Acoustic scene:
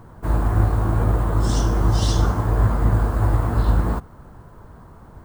park